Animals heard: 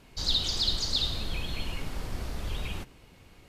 Black-throated Green Warbler, Ovenbird, Red-eyed Vireo